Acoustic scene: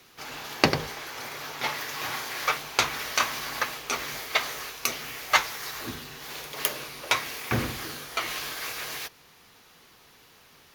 kitchen